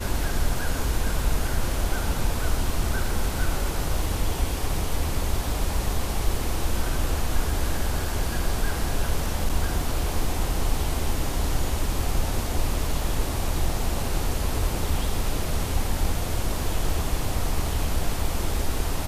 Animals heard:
American Crow